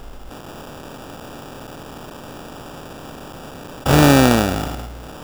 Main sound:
sigh